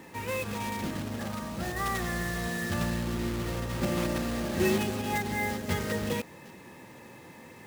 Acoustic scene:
car